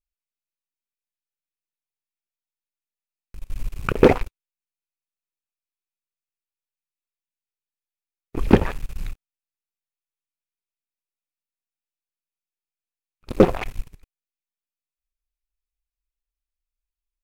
When you get a big gulp.